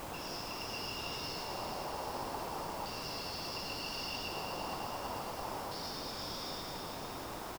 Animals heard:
Hauxwell's Thrush, Thrush-like Wren